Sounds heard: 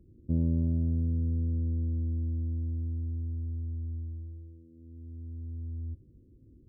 bass guitar, guitar, plucked string instrument, musical instrument, music